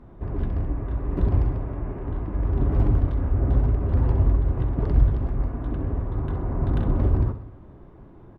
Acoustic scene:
car